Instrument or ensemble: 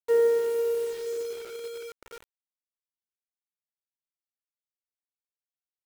harpsichord